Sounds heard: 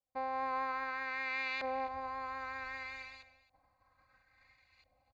keyboard (musical), musical instrument, music